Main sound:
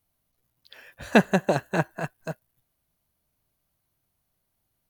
laughter